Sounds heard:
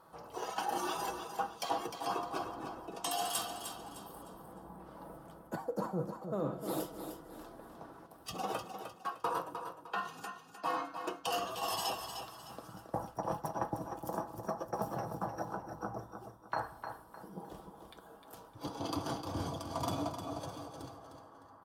cutlery dishes